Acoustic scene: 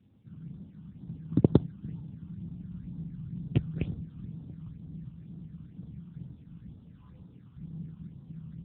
residential area